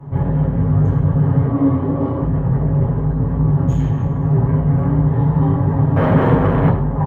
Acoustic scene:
residential area